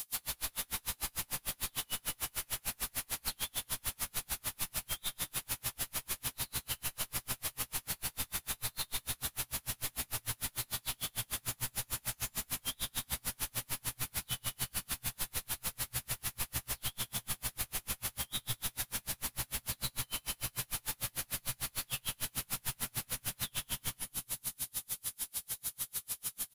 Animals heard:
Blackburnian Warbler, Eastern Wood pewee, Red-eyed Vireo